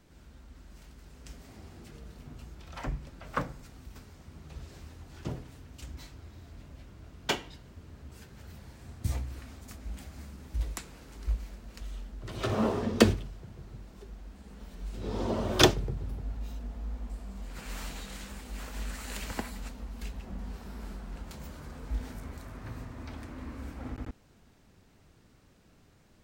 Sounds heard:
door open close, footsteps, light switch, wardrobe drawer open close